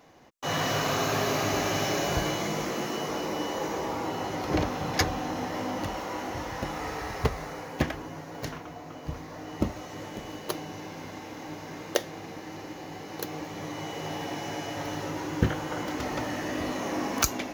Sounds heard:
door open close, footsteps, light switch, vacuum cleaner